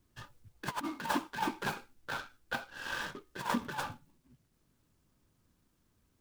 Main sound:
cough